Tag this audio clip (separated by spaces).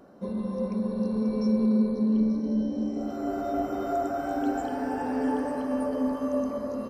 hiss loop melody noisy 120bpm